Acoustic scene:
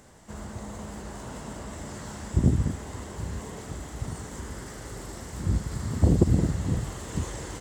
street